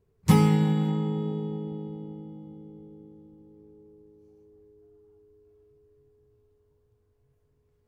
Ab ouch
The next series of acoustic guitar chords recorded with B1 mic through UB802 mixer no processing into cool edit 96. File name indicates chord played.
a, acoustic, flat, clean, guitar, chord